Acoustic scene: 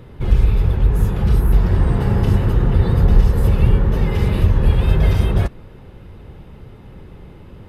car